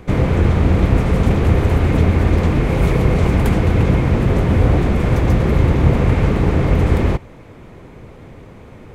Inside an empty carriage E of Grand Central Train Service from Kings Cross to Mirfield. Some pips and distortion areas removed using adobe sound booth. Recorded on a Zoom i6 with an iPhone 5
Central-Grand, Carriage, Train